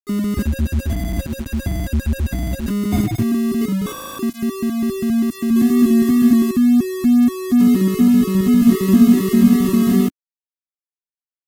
scifi alarm 2 - scifihalytys2
scifi alarm made with nordlead 2 and edited with fostex vf16.
scifi, alerts, imaginary, alarm, synthetic